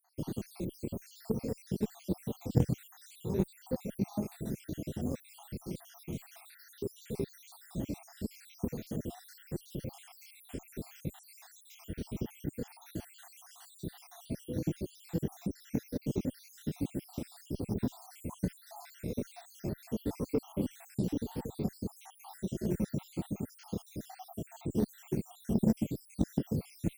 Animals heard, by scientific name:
Eugryllodes pipiens